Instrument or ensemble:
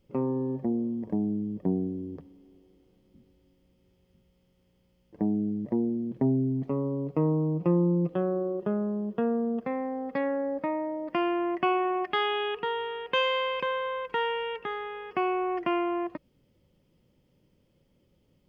electric guitar